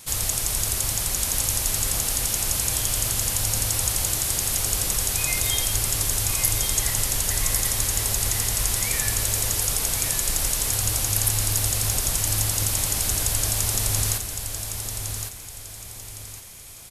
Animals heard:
Wood Thrush